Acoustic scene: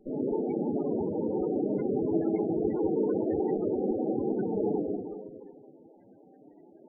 subway station